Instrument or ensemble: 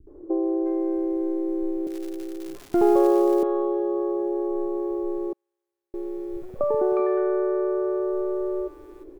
electric guitar